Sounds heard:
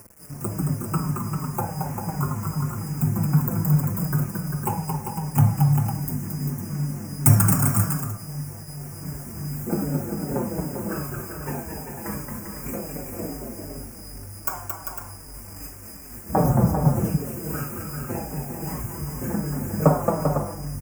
footsteps, keyboard typing, light switch